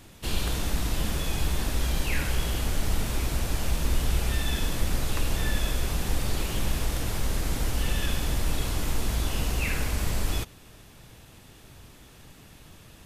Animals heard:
Blue Jay, Red-eyed Vireo, Veery